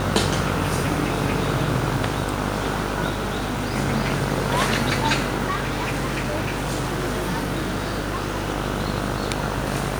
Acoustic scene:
park